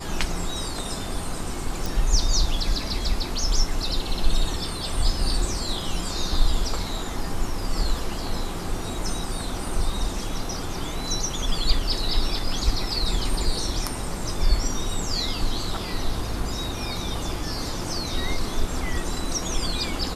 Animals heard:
House Wren, Rufous-collared Sparrow